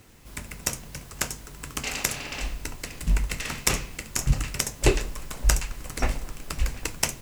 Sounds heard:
footsteps, keyboard typing